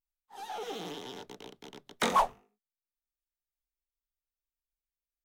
Foley sound effect made for theatre and film. Recorded with Akg 414 and mixed in Cubase.